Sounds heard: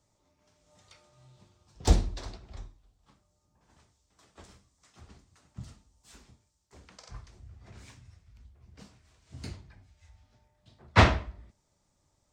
footsteps, wardrobe drawer open close, window open close